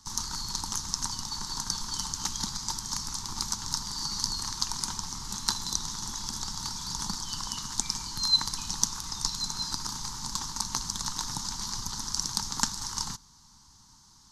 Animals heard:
Apapane, Hawaii Amakihi